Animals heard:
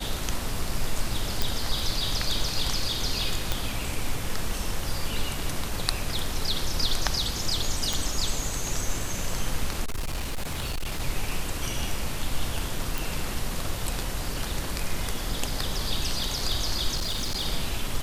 American Robin, Black-and-white Warbler, Ovenbird